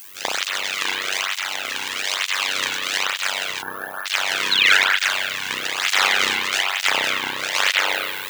VINYL NOISES 3
vinyl record noise
quasi